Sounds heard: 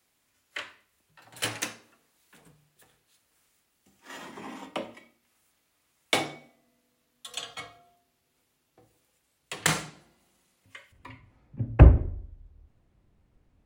door open close, microwave, wardrobe drawer open close